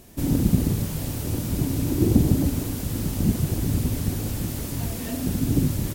Denver Sculpture On the War Trail
Contact mic recording of bronze sculpture “On the War Trail” by Alexander Phimister Proctor ca. 1920, now located in Civic Center Park in Denver, CO, USA. Recorded February 20, 2011 using a Sony PCM-D50 recorder with Schertler DYN-E-SET wired mic; mic placed near left rear hoof.
bronze, contact, contact-mic, contact-microphone, Denver, DYN-E-SET, field-recording, mic, normalized, PCM-D50, Phimister, Schertler, sculpture, Sony, wikiGong